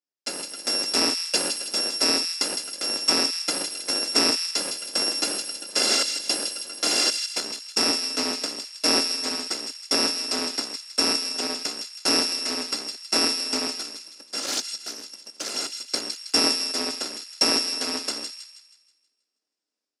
FAT SQUAD FULL LOOP
112, bass, bpm, cumbia, heavy, loop, moombahton